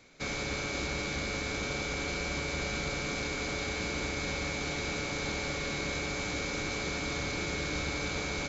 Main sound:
pump